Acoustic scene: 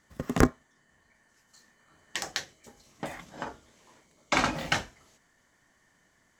kitchen